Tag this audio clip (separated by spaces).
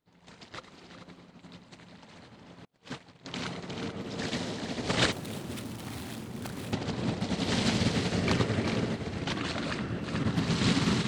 field-recording road-trip summer travel vacation washington-dc